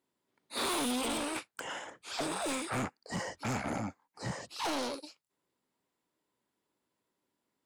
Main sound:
sniff